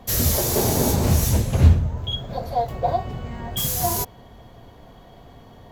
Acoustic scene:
bus